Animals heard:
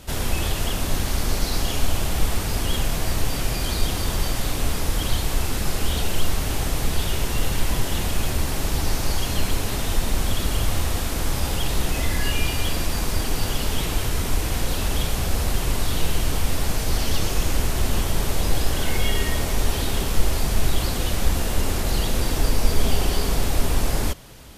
Red-eyed Vireo, Wood Thrush, Yellow-rumped Warbler